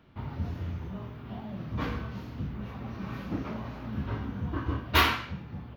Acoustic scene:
cafe